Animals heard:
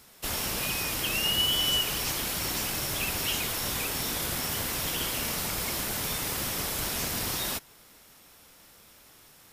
Blue-naped Mousebird